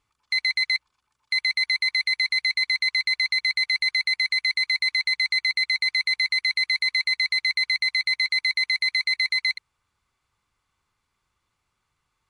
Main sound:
alarm